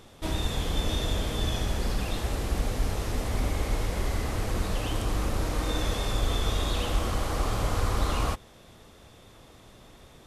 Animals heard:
Blue Jay, Red-eyed Vireo